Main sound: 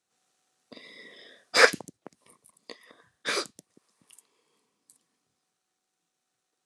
sneeze